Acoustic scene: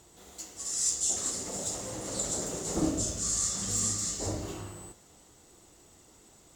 elevator